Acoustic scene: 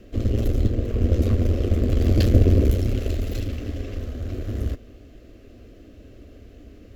bus